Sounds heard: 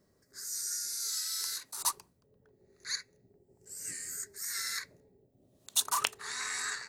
camera, mechanisms